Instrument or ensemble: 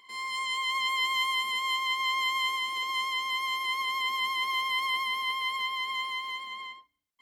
viola